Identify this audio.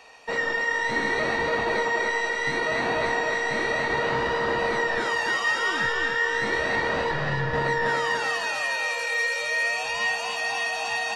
Sci Fi Growl Scream A#
A strong, aggressive electronic growl/scream.
Played on an A# note.
Created with Reaktor 6.
synth, sci-fi, digital, strange, noise, sounddesign, electronic, soundeffect, growl, robot, glitch, sfx, fx, futuristic, fiction, future, machine, science, scream, torment, effect, apocalyptic, freaky, mechanical, angry, tortured, sound-design, weird, scary, abstract